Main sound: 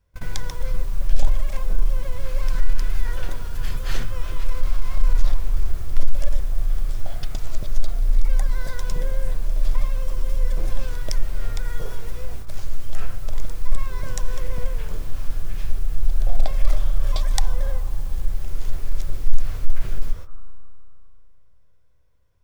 mosquito